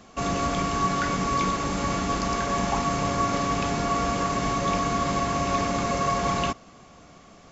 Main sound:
pump